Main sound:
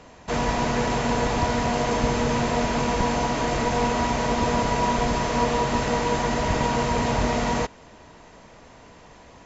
fan